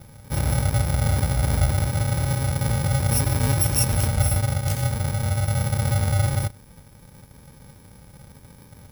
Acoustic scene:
car